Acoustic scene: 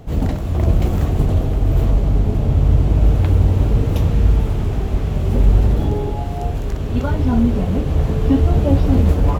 bus